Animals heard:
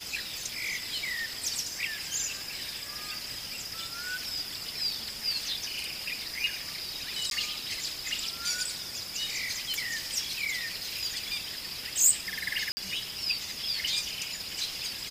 African Bare-eyed Thrush